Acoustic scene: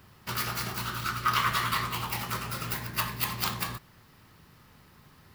restroom